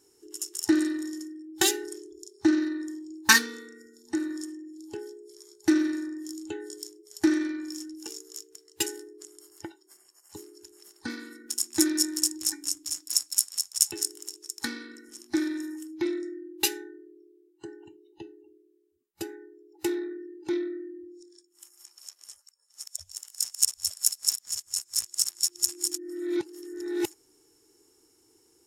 Back and Forth (Plunking and Shaker)
A short mix of forward and reversed plunking on a percussion instrument made of a coconut and steel tabs from Jamaica and some shaker egg behind.